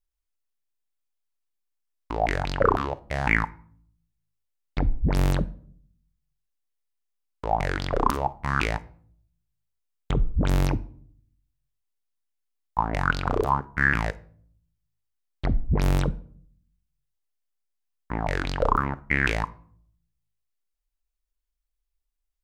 jelly bass i made for jelly makes me happy